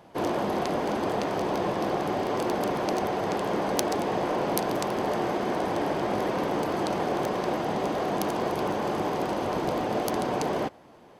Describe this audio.
Forge - Coal burning with fan on close
Coal burning is a forge while the fan is on, close.
crafts, work